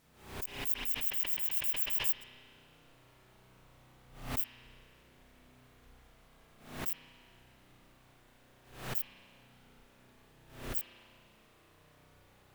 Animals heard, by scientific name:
Phaneroptera falcata